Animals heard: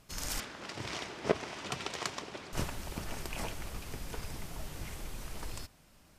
Black-throated Green Warbler